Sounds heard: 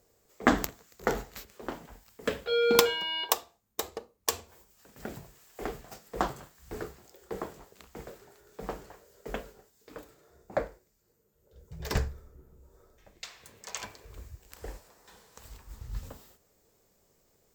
bell ringing, door open close, footsteps, light switch